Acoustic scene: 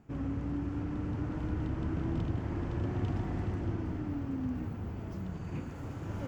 bus